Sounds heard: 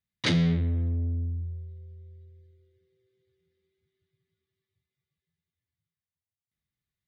guitar, plucked string instrument, musical instrument, music